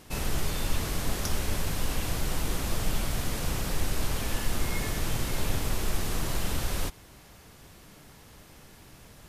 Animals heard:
Hermit Thrush